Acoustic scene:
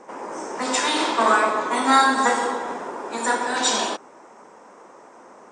subway station